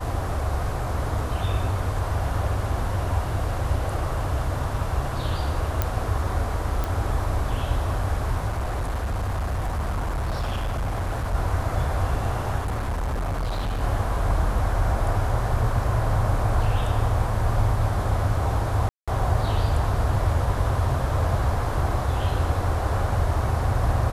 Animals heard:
Red-eyed Vireo